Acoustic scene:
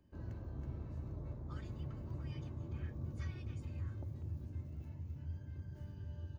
car